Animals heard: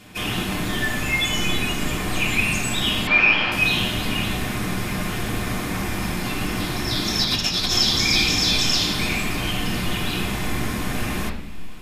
Blackburnian Warbler, Hermit Thrush, Ovenbird, Red-eyed Vireo, Scarlet Tanager